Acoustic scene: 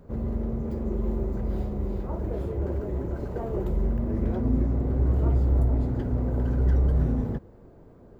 bus